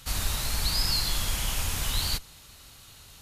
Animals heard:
Eastern Phoebe, Eastern Wood pewee, Scarlet Tanager